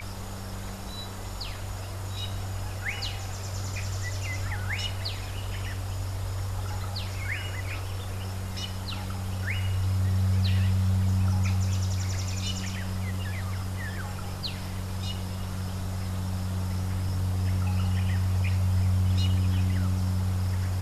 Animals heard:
Slate-colored Boubou, Variable Sunbird